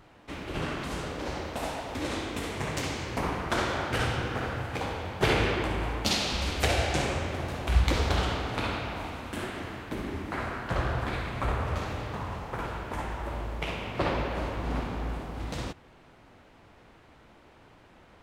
Two people running up and down a staircase and left and right through a hall in a large empty building.
feet, large, run, running, space, staircase, stairs